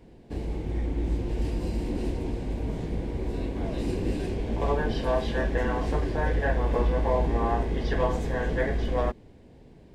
subway ueno asakusa
On the Ginzo Subway Line in Tokyo, taking the train from Ueno to Asakusa (making two stops). Platform ambiance is before and after the train ride.
Recording made on 23 July 2009 with a Zoom H4 recorder. Light processing done with Peak.
station, shimbashi, subway, asia, japan, platform, tokyo, train